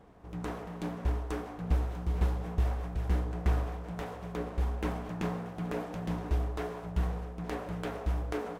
7/8 fast daf rythm with rode NT4 mic, presonus preamp